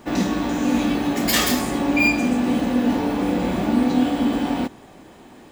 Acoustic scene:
cafe